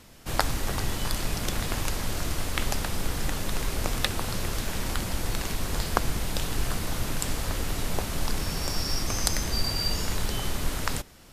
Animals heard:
Black-throated Green Warbler, Hermit Thrush